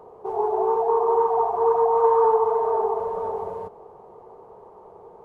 Strange Echo Voice
Strange echo sound from far aways.Created with blue yeti pro and voice changer.
breath, creature, dramatic, echo, effects, entertainment, film, filmmaking, futuristic, game, intro, scary, sound, talk, talking